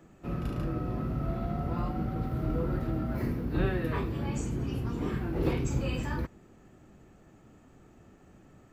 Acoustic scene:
subway